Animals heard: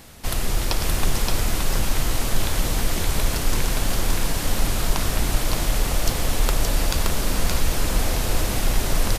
Black-throated Green Warbler